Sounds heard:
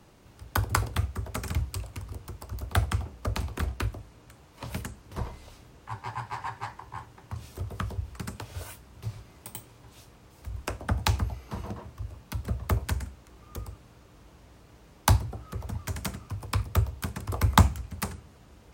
keyboard typing